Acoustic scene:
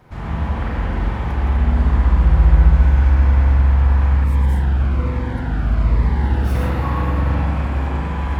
street